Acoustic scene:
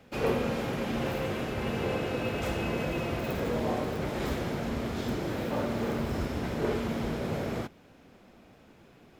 subway station